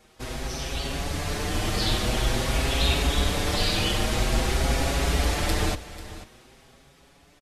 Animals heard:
Red-eyed Vireo